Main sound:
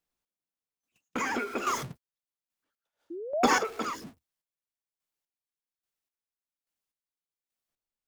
cough